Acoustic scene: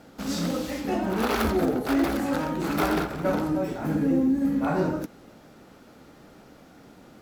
cafe